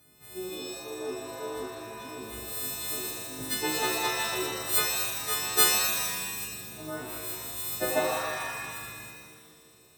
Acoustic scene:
cafe